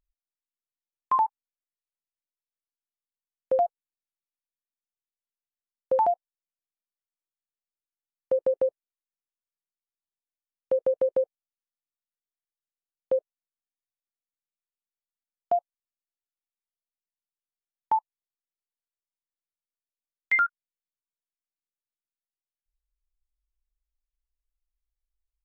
Lots of blips and bloops for sci-fi themed stuff.
blips, bloops, sci-fi, space